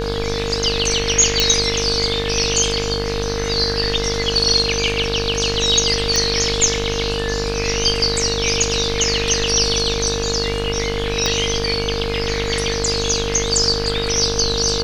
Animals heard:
Apapane, Iiwi, Omao, Warbling White-eye